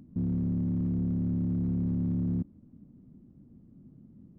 an electronic machine running